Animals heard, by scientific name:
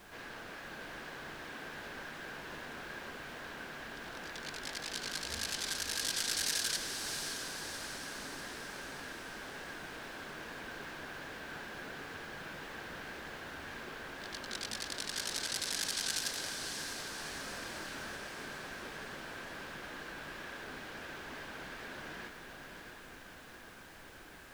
Omocestus raymondi